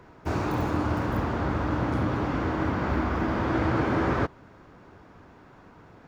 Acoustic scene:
street